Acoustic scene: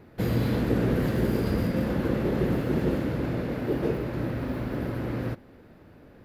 subway station